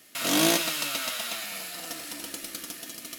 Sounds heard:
accelerating and revving and vroom, engine